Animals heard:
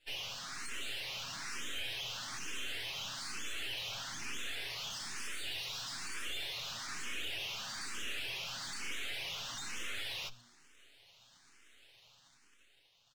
Indigo Bunting, Red-eyed Vireo